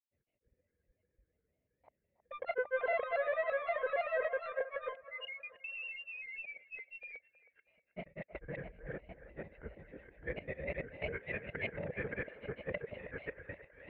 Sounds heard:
bell ringing, door open close, footsteps